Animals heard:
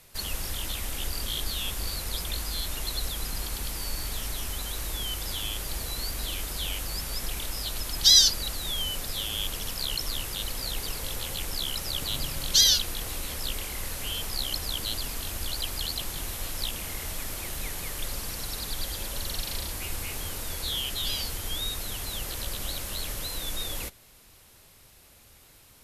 Eurasian Skylark, Hawaii Amakihi